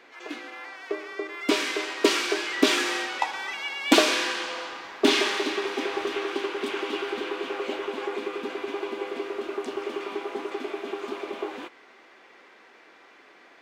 Chinese Traditional Ritual 2
Stereo recording of some ritual music using chinese musical instruments. A traditional Chinese ritual had been performed in the public open area of a housing estate. one of the ritual "performers" blew some alcohol onto the fire in the centre and a big fire blast out. The crowd was amazed. Recorded on an iPod Touch 2nd generation using Retro Recorder with Alesis ProTrack
chinese, hong-kong, ritual, traditional